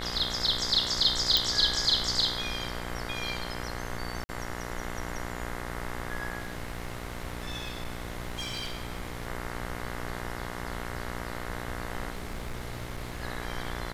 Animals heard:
Blue Jay, Ovenbird, Winter Wren